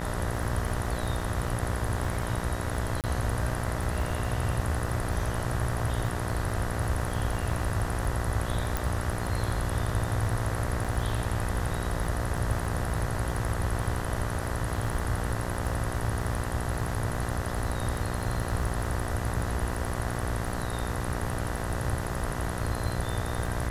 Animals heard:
Black-capped Chickadee, Red-winged Blackbird